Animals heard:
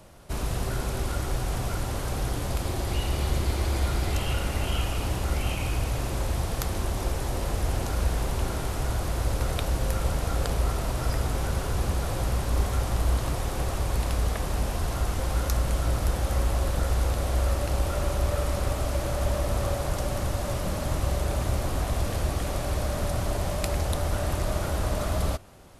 American Crow, Great Crested Flycatcher